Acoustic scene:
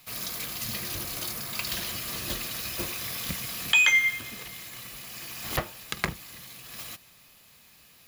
kitchen